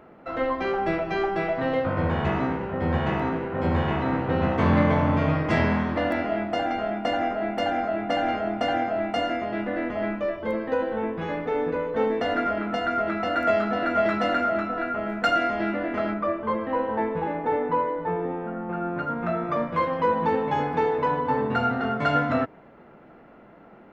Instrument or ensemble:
solo piano